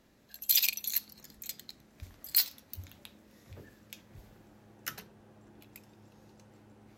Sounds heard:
keychain